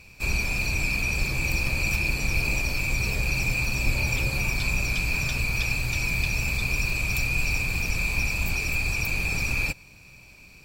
Thailand countryside at 6PM, recorded with DBX RTA-M microphone.
insects, field-recording, crickets, nature